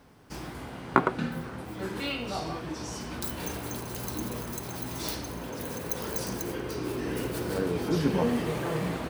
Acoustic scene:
restaurant